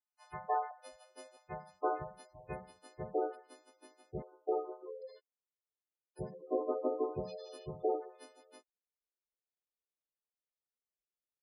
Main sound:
drums